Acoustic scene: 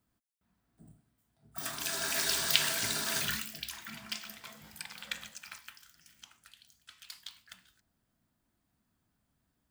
restroom